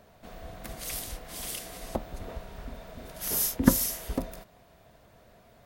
Someone searching one book in the library